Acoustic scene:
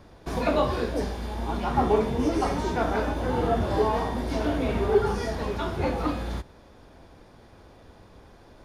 cafe